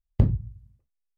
Bass Drum Sample 1
Bass Drum recorded with a AKG C414